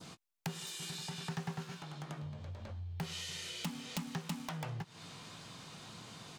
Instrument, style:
drum kit, neworleans